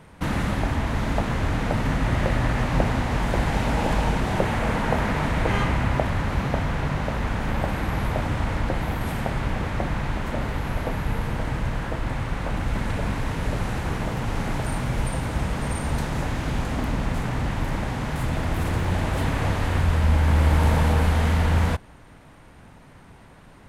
0268 Yeoksam on sunday
Traffic and people walking.
20120527